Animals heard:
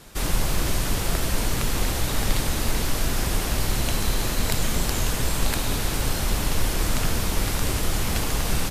Black-and-white Warbler, Winter Wren